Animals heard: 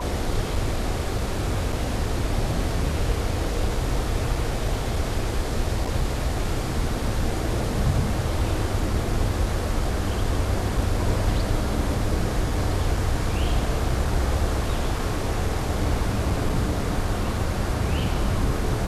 Great Crested Flycatcher